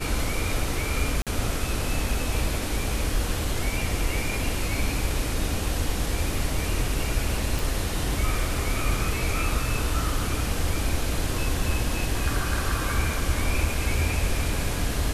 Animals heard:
American Crow, Tufted Titmouse, Yellow-bellied Sapsucker